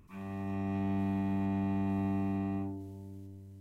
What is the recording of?
A real cello playing the note, G2 (2nd octave on a keyboard) by playing the open G string (third lowest string). Eighth note in a C chromatic scale. All notes in the scale are available in this pack. Notes played by a real cello can be used in editing software to make your own music.